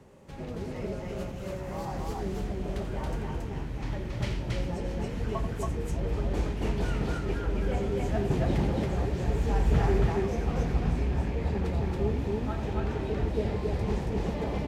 Train Luzern-Engelberg
Train from Luzern to Engelberg. There's some people talking Swiss-german. You can hear the announcement through the speaker, the door, and the start
schweizerdeutsch, train, swiss-german, Station, announcement, Luzern, Engelberg, voice, ambience, people, field-recording